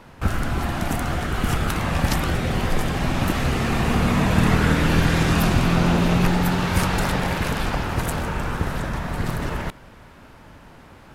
driving car loop
car driving by while me & my friend walk
automobile, field-recording